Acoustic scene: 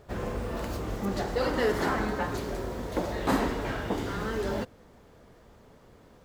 crowded indoor